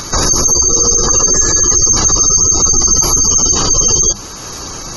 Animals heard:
Blue-gray Saltator, Cinereous Tinamou, Gray-fronted Dove